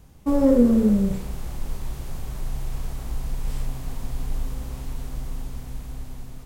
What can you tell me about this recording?
My three year old Malamute, Boris, bemoaning the fact that my wife has left him alone with me.
dog, husky, malamute, moan, howl, wolf, field-recording